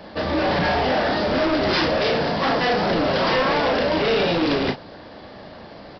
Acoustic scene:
restaurant